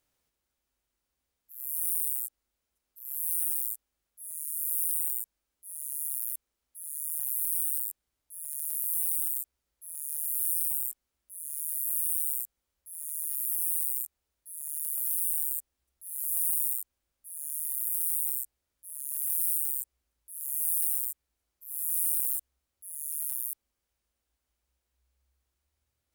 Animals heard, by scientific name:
Uromenus rugosicollis